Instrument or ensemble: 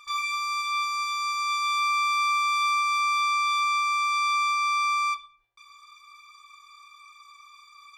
tenor saxophone